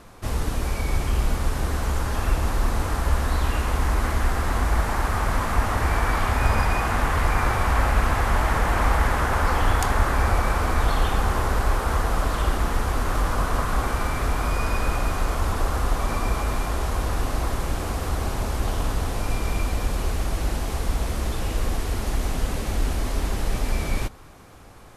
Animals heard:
Blue Jay, Red-eyed Vireo